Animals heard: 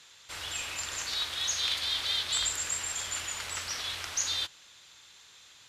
Black-capped Chickadee